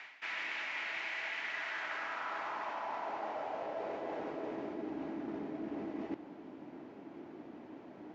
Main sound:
fan